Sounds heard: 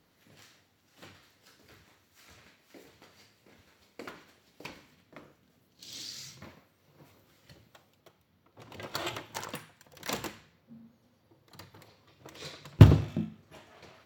footsteps, window open close